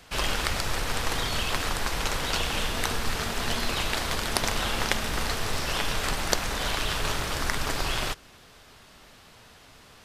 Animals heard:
Ovenbird, Red-eyed Vireo